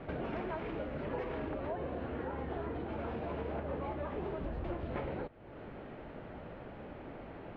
Students lunchtime
2014/11/23 - Alexandria, Egypt
12:30pm - University neibourghood.
Students having sandwiches for lunch.
XY Couple with windscreen